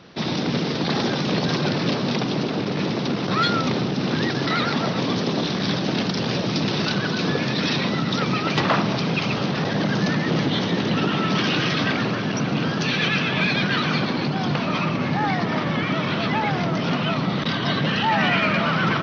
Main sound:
horse neigh